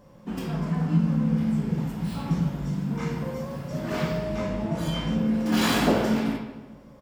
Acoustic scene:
cafe